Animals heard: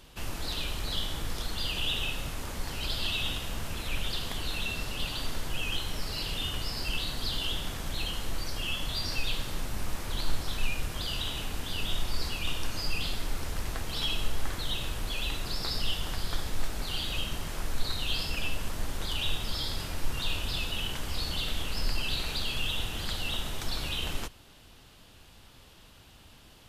Red-eyed Vireo